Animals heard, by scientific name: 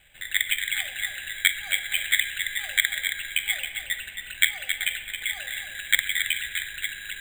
Leptodactylus podicipinus, Physalaemus cuvieri, Pithecopus azureus